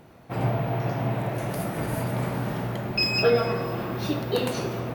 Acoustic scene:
elevator